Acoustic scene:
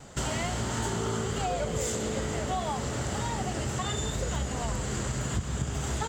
street